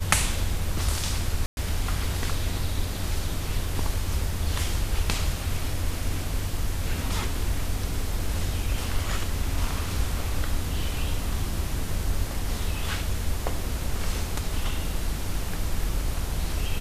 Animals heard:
Ovenbird, Red-eyed Vireo